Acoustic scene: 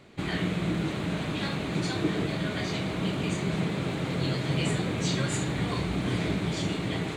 subway